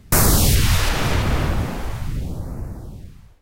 rocket exhaust 1
White noise manipulated until it sounds like a rocket or missile being launched.
rocket, launch, missile, exhaust